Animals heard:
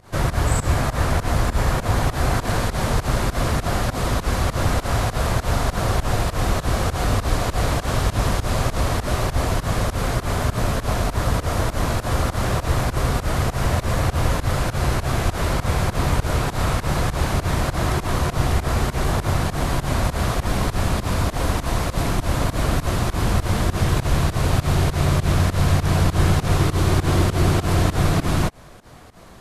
Cedar Waxwing